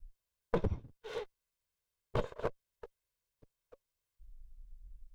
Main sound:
cough